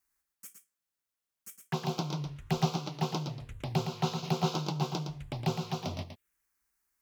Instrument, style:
drum kit, rock